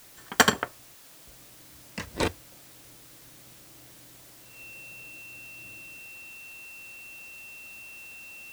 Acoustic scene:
kitchen